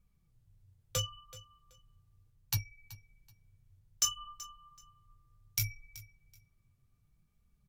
Simple tapping of glass with a two different sized spoons.
Confederation College Interactive Media Development - IM314 Sound & Motion III.
clang, glass, glassware, spoon, tap, tapping